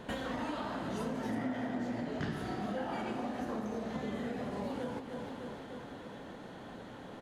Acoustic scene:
crowded indoor